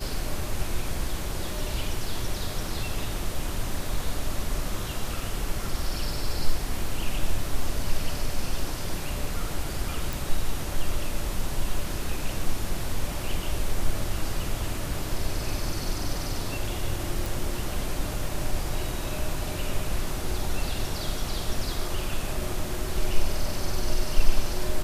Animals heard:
Chipping Sparrow, Ovenbird, Pine Warbler, Red-eyed Vireo